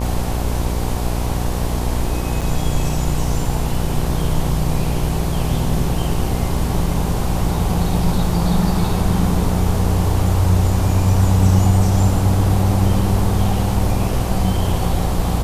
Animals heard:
Blackburnian Warbler, Hermit Thrush, Ovenbird, Scarlet Tanager